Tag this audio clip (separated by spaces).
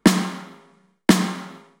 compression eq-ing restoration Snare